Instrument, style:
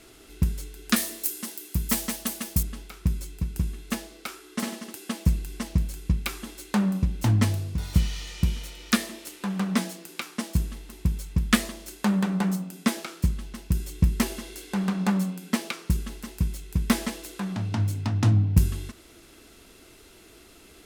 drum kit, rock